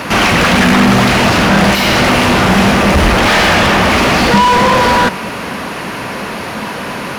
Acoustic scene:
restaurant